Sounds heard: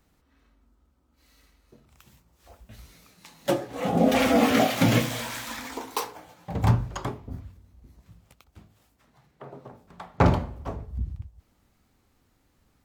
door open close, footsteps, light switch, toilet flushing